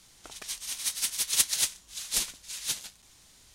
Shaking a bag of rice
random, thumps